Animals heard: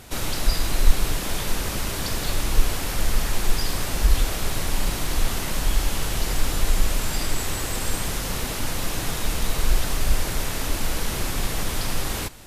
Dusky Flycatcher, Golden-crowned Kinglet